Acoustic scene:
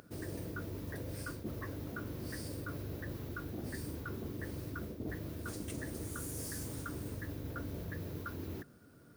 car